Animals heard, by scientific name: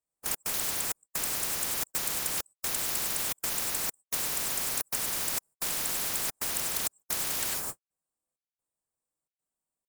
Decticus albifrons